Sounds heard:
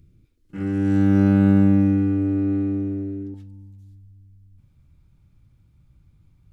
bowed string instrument, musical instrument, music